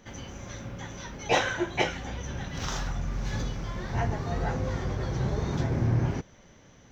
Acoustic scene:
bus